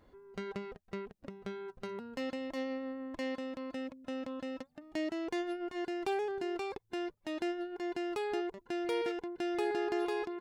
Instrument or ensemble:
acoustic guitar